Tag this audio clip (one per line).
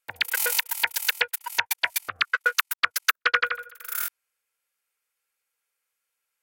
loop
drumloop
beat
dance
electro
electronic
rhythmic
granular
120BPM